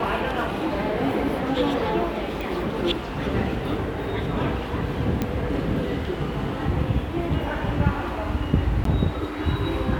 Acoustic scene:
subway station